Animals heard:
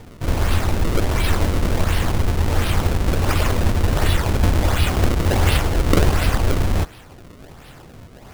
Brown Creeper, Hermit Thrush, Red-eyed Vireo